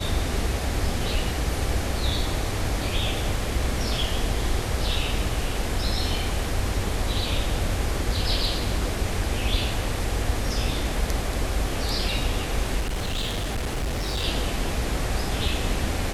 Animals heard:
Red-eyed Vireo